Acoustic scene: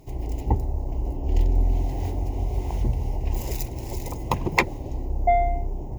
car